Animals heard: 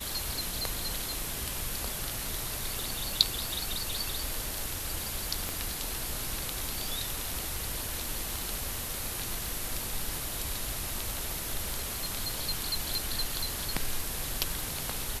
Hawaii Amakihi